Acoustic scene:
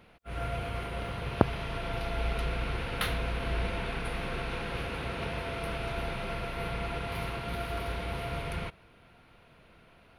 subway